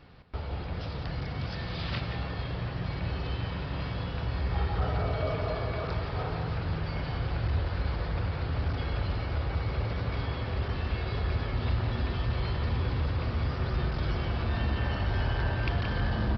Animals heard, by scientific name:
Pholidoptera griseoaptera